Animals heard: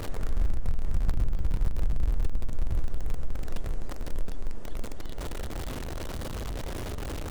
Hawaii Amakihi